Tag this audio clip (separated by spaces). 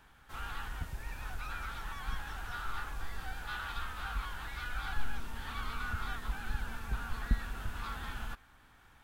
ambient birds countryside field-recording geese goose meadow nature